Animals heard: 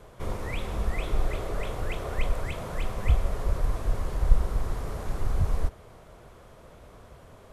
Northern Cardinal